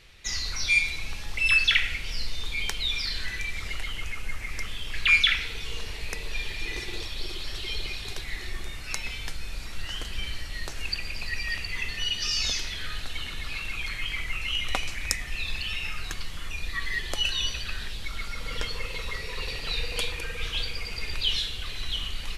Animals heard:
Apapane, Hawaii Amakihi, Iiwi, Omao, Red-billed Leiothrix, Warbling White-eye